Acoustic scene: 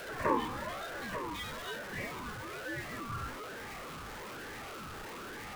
elevator